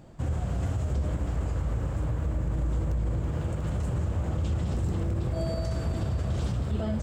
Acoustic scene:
bus